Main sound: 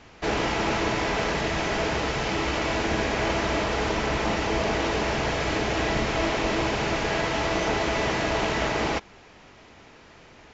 fan